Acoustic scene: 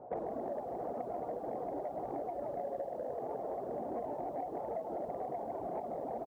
crowded indoor